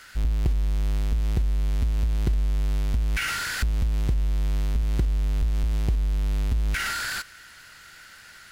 Thank you, enjoy
drum-loop, drums